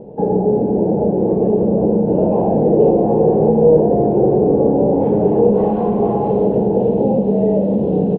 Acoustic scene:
restaurant